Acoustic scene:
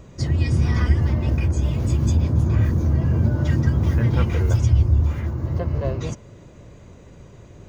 car